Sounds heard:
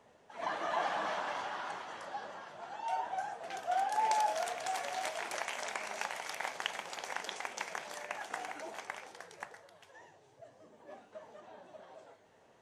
laughter, human voice